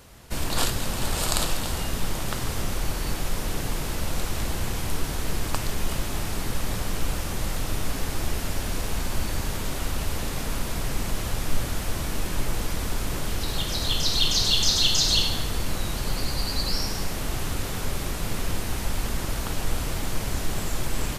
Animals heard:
Black-throated Blue Warbler, Blackburnian Warbler, Ovenbird